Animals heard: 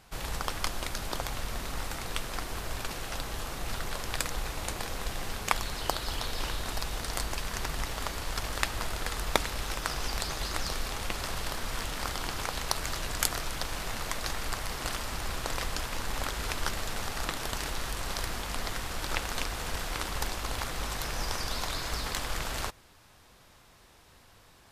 Chestnut-sided Warbler, Mourning Warbler, White-throated Sparrow